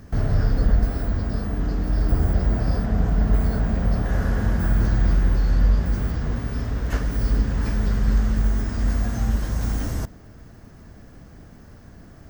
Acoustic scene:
bus